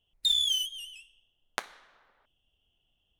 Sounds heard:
fireworks, explosion